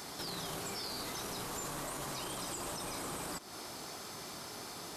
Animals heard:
Rufous-collared Sparrow